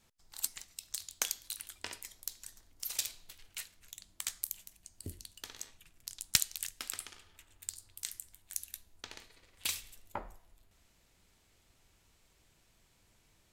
Taking the pills out of the sachet and dropping them on a wooden table. Recorded with Zoom's H6 stereo mics in a kitchen. I only amplified the sound.